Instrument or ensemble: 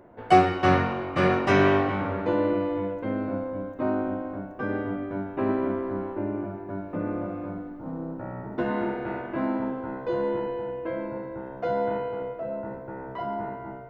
solo piano